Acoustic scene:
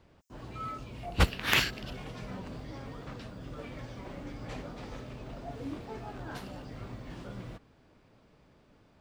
crowded indoor